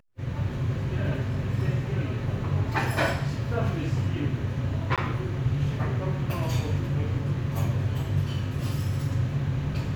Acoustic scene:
restaurant